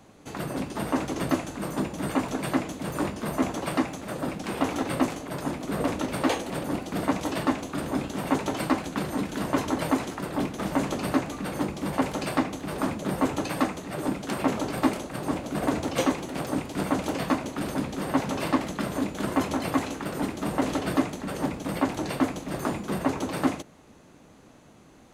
Wooden Gear inside of old Watermill
That sound was recorded in Mai 2016 inside an old watermill house in Bavaria, where the old waterwheel still drives a wooden gear with cogwheels. Originally that watermill had several purposes like hammering, sawing, pressing oil from different fruits or producing paper.
external, field-recording, stereo, recorder